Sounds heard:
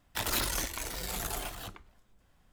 tearing